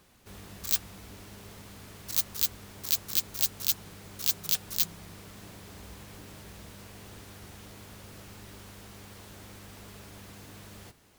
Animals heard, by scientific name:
Tessellana lagrecai